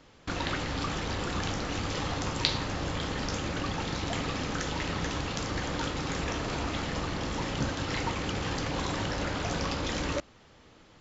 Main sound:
pump